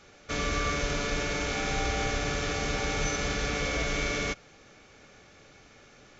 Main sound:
pump